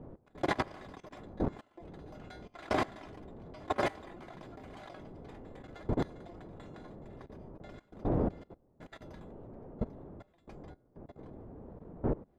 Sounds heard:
wind chime, chime, bell